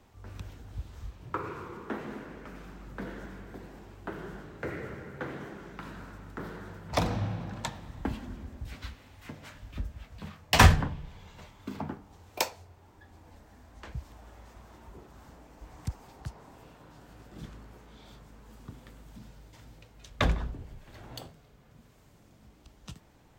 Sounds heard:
door open close, footsteps, light switch, window open close